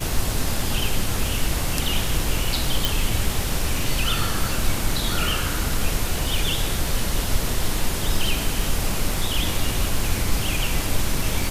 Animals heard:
American Crow, Black-throated Green Warbler, Red-eyed Vireo